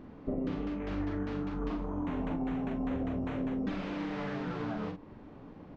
Relaxing Dubstep music
Its not that much like dubstep, but it's pretty relaxing depending on your music taste. use it for anything you need!
ambient, dub-step, dubstep, music, new-age, relax, reverb, song, sound